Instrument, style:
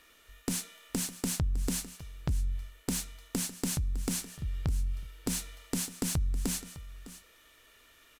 drum kit, rock